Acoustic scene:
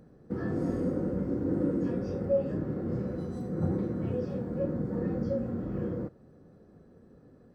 subway